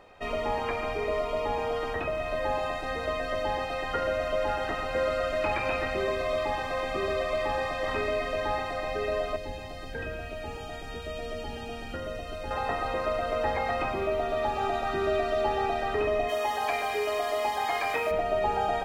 Calming Background Music Orchestra
Genre: Calming, Orchestra
This one is old and unfinished.
piano, music, background, orchestra, string, relaxing, calming